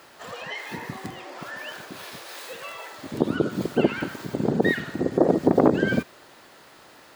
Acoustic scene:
residential area